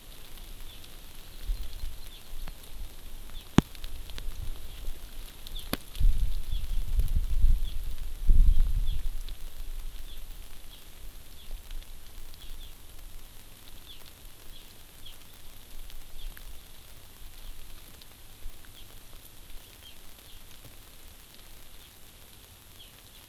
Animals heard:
Hawaii Amakihi